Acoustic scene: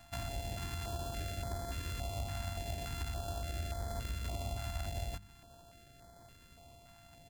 park